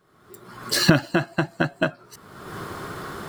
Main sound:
laughter